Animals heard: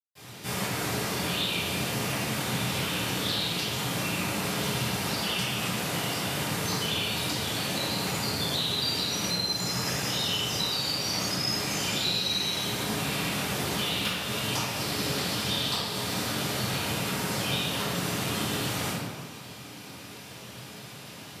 Ovenbird, Red-eyed Vireo, Winter Wren